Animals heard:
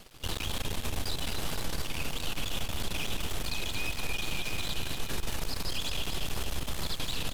Red-eyed Vireo, Tufted Titmouse